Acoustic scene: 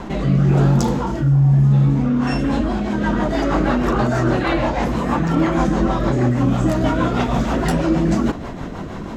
crowded indoor